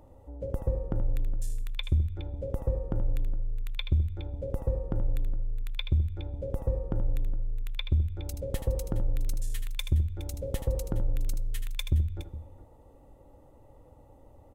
A collection of loop-able sounds from MSFX’s sound pack, “Cassette ‘One’”.
These sounds were sampled, recorded and mastered through the digital audio workstation (DAW), ‘Logic Pro X’. This pack is a collection of loop-able sounds recorded and compiled over many years. Sampling equipment was a ‘HTC Desire’ (phone).
Thank you.